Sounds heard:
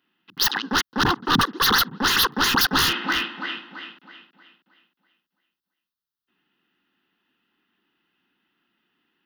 scratching (performance technique), musical instrument, music